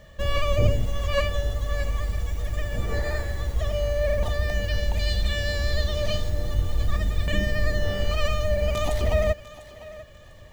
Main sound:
mosquito